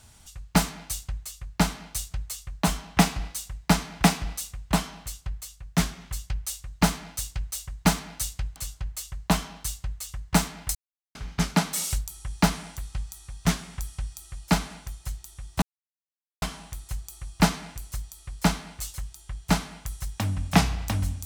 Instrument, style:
drum kit, rock